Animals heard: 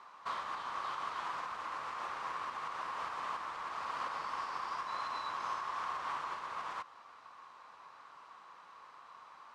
Black-throated Green Warbler, Ovenbird